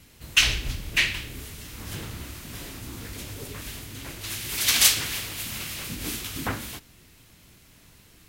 quiet hall with plastic doors and russian voices
Quiet hall with some voices, footsteps and plastic doors
stairs, steps, russia, doors, footsteps, hall, staircase